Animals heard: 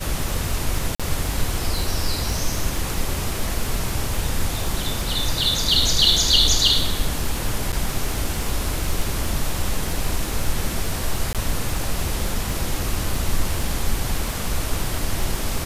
Black-throated Blue Warbler, Ovenbird